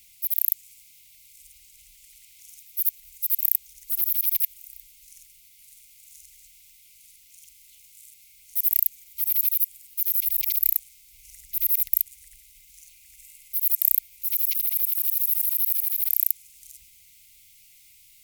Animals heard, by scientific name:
Platycleis affinis